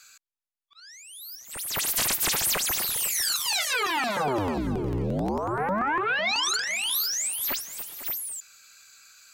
spacey rising pulse
space, synth